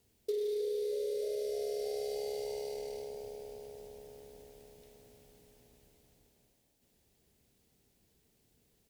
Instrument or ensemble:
mbira mavembe (gandanga)